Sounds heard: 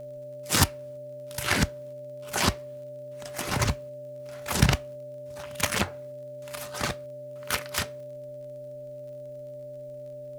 tearing